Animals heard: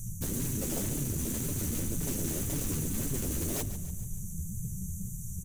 Red-eyed Vireo